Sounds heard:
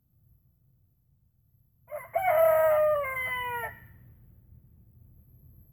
chicken and rooster, fowl, livestock and farm animals and working animals, animal